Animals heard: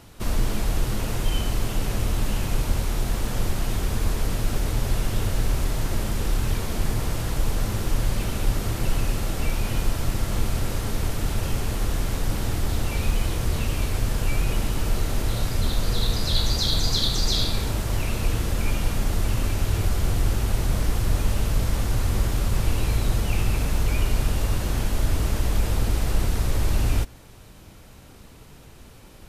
American Robin, Ovenbird